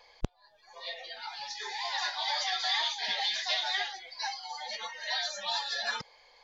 lots of people talking at the same time.